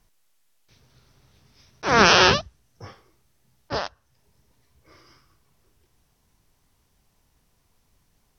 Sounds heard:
fart